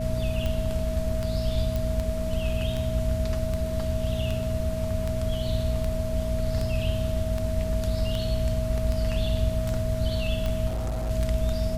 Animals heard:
Red-eyed Vireo